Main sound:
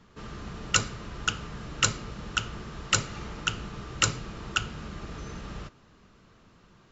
valve